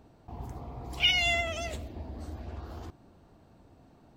Content warning
meow cat kitty purring animal feline meowing purr kitten